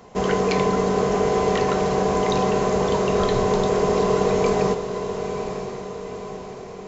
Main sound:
pump